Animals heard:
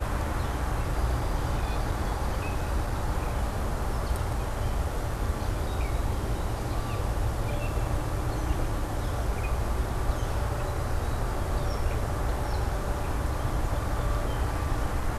Gray Catbird